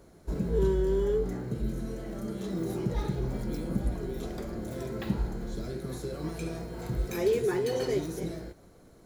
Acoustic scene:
crowded indoor